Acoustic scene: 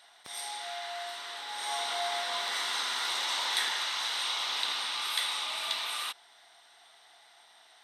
subway station